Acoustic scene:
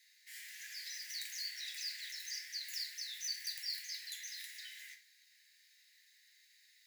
park